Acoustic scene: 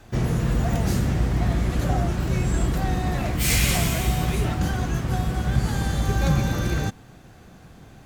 street